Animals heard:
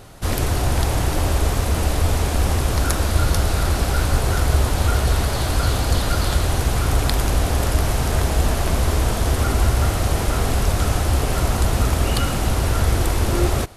American Crow